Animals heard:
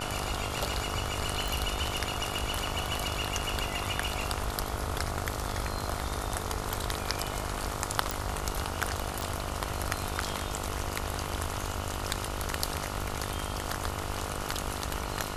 Northern Flicker, Wood Thrush